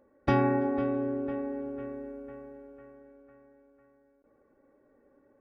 DW B6.9 ECHO
DuB HiM Jungle onedrop rasta Rasta reggae Reggae roots Roots
onedrop, Jungle, HiM, rasta, roots, DuB, reggae